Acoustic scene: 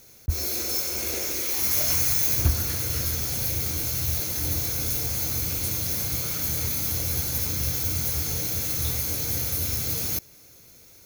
restroom